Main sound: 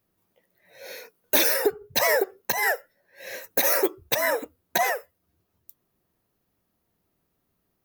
cough